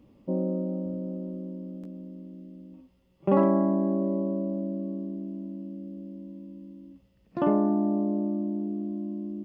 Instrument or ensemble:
electric guitar